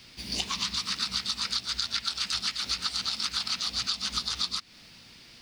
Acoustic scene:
restroom